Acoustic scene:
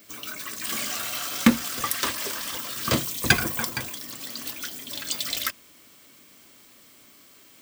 kitchen